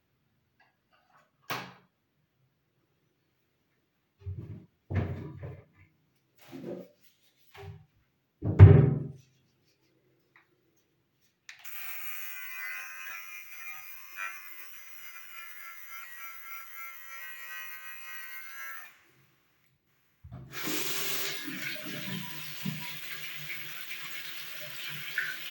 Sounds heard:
light switch, running water, wardrobe drawer open close